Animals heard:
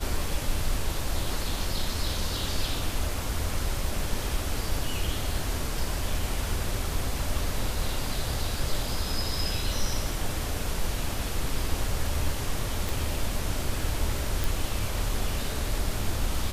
Black-throated Green Warbler, Ovenbird